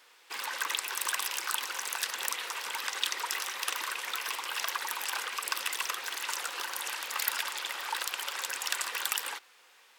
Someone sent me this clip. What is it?
Waterstream, small
A little brook with water as flowing.